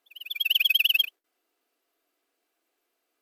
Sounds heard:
chirp and tweet, bird vocalization and bird call and bird song, bird, wild animals, animal